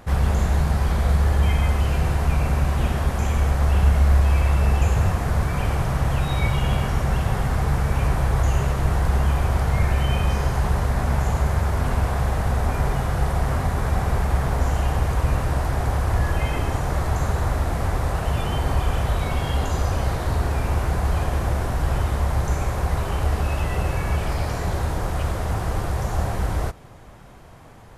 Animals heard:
American Robin, Wood Thrush